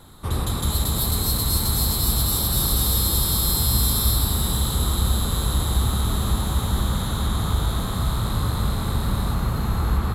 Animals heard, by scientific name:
Neocicada hieroglyphica